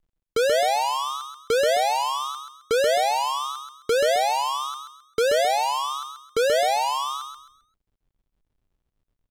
8-bit Alarm.
Alert, 8-bit, Alarm